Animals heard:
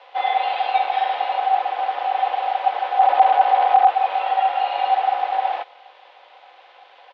Hermit Thrush